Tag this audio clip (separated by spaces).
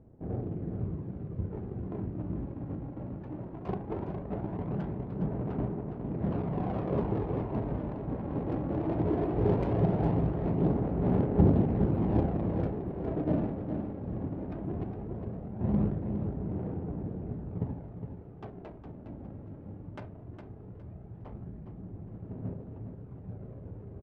lightning weather thunderstorm storm rainstorm